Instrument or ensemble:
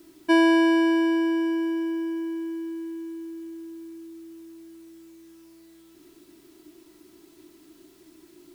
fm piano